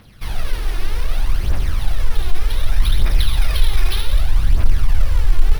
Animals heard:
Ovenbird